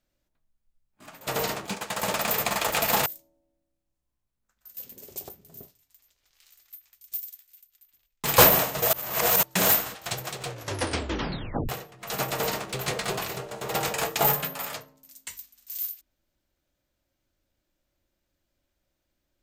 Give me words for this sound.
Dragging a chain out of a sink
Recordings of a heavy chain being drug out of a kitchen sink. Pretty loud and sharp-sounding. Most of the brightness is around 14k if you want to EQ it out. Recorded with two Kam i2's into a Zoom H4N.
bright, chain, dark, drag, dungeon, freaky, holy-crap, kitchen-sink, long, loud, sharp